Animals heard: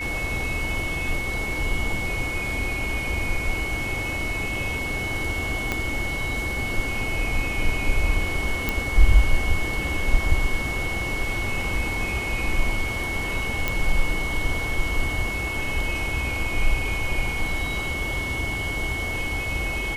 Tufted Titmouse